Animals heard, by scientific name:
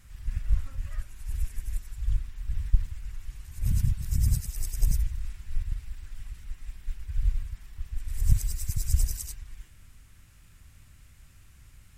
Pseudochorthippus parallelus